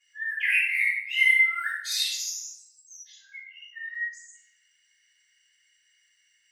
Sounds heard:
bird, wild animals, animal